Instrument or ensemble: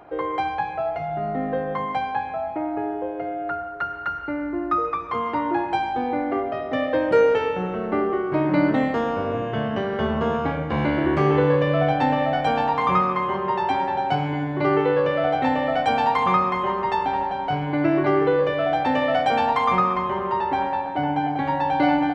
solo piano